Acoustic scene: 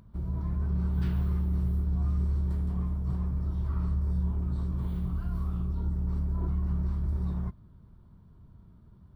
elevator